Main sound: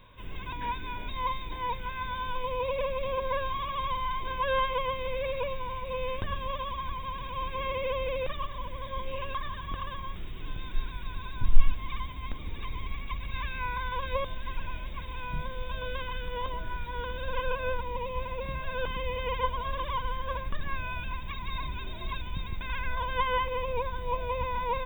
mosquito